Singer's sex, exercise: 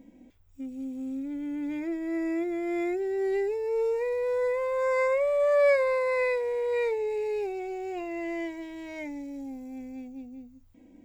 male, scales